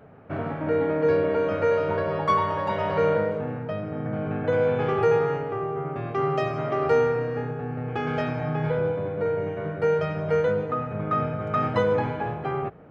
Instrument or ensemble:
solo piano